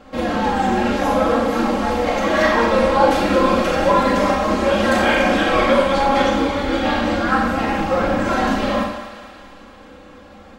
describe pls
Thailand crowd ext medium restaurant Phuket covered eating area heavy walla murmur and metal serving sounds + Thai tour guide in english walking around talking to group